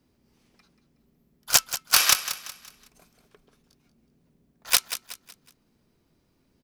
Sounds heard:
camera, mechanisms